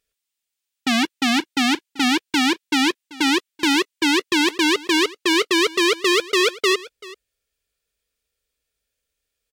Going up
Bip sounds to show something rising.
Made for a short film: